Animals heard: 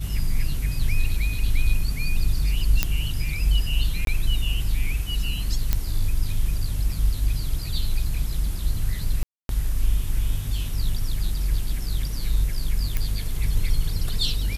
Eurasian Skylark, Hawaii Amakihi, Red-billed Leiothrix